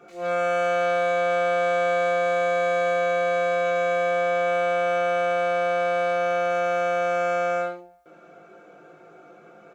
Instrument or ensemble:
alto saxophone